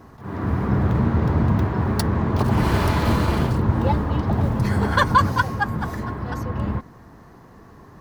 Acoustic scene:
car